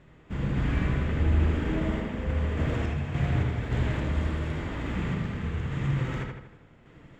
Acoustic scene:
street